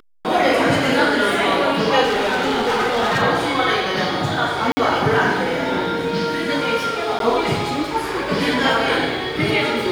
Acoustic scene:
crowded indoor